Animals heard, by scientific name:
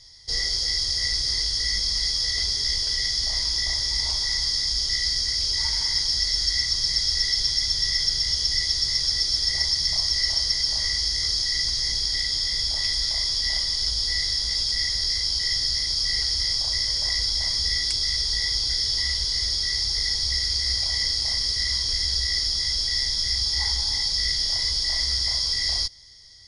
Boana albopunctata, Boana lundii